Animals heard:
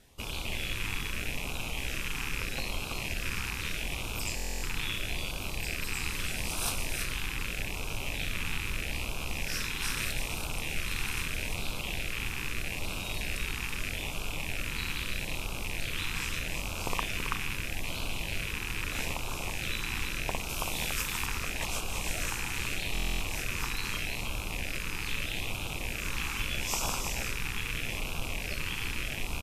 Hermit Thrush, Red-eyed Vireo